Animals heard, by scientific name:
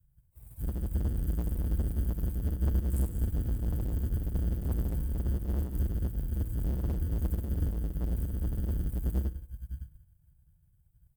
Oecanthus fultoni